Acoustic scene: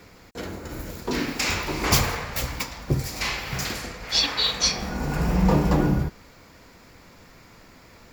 elevator